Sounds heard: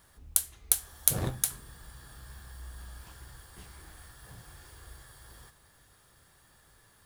hiss, fire